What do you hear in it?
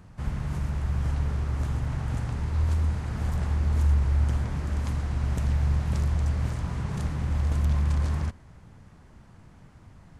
baby birth walkingin2hospital
Sounds from the hospital during the birth of a baby, I will return to update descriptions
field-recording, hospital